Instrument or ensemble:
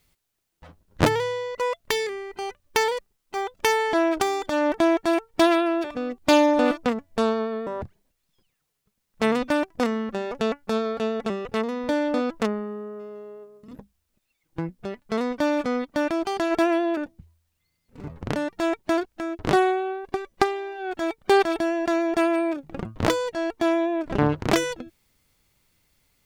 acoustic guitar